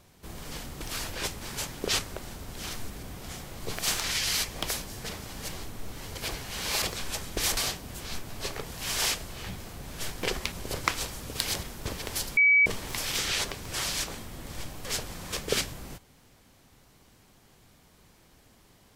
lino 03b slippers shuffle threshold
Shuffling on linoleum: slippers. Recorded with a ZOOM H2 in a basement of a house, normalized with Audacity.